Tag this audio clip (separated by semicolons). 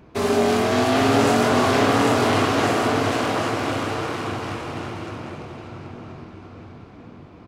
Drag-Racing; Engine; Race